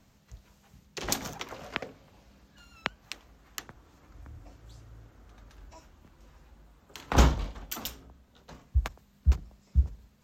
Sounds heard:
footsteps, window open close